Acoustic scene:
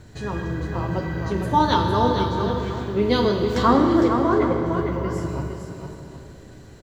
cafe